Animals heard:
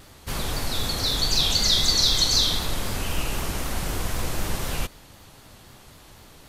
Hermit Thrush, Ovenbird, Red-eyed Vireo